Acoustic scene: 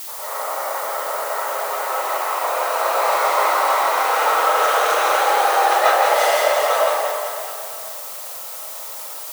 residential area